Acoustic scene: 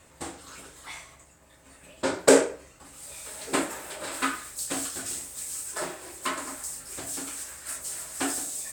restroom